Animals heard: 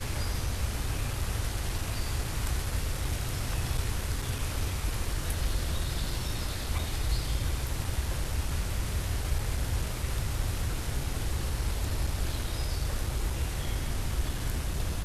Common Yellowthroat, Gray Catbird